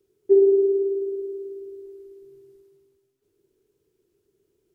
Kalimba (note G + harmonics)
A cheap kalimba recorded through a condenser mic and a tube pre-amp (lo-cut ~80Hz).
Tuning is way far from perfect.
african, ethnic, instrument, kalimba, piano, thumb, thumb-piano